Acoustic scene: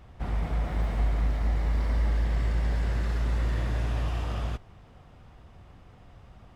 street